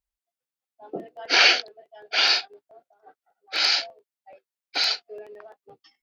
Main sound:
sniff